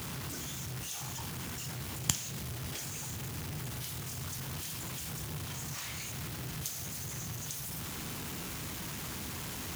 Stick Snap and Crackle
Snapping a stick. Multiple small snaps and a bigger snap. Cleaned in Audacity.
nature, break, snap, stick, wood, crackle